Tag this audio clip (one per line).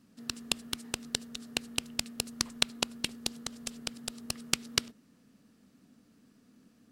beating-off
masturbating
jerking-off
masturbation